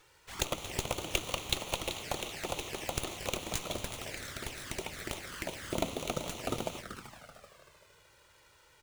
Rain dropping on various textures, recorded with a Zoom H5.
dropping, weather, drops, wet, texture, rain